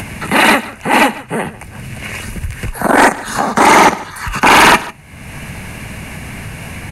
Small Dog Growling
This is the sound of a 10 year-old small, male Poodle/Chihuahua mix playfully growling.
animal, playing, pet